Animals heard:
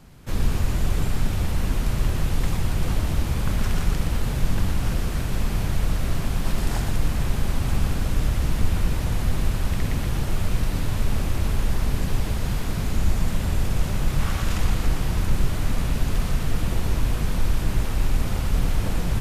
Blackburnian Warbler